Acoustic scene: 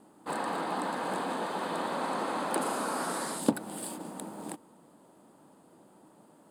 car